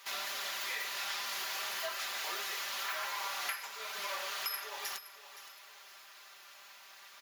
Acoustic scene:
restaurant